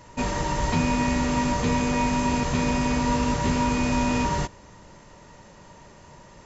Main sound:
slide rail